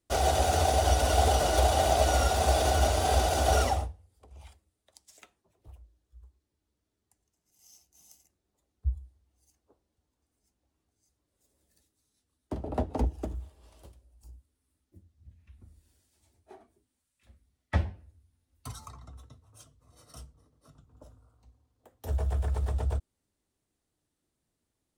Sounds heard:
coffee machine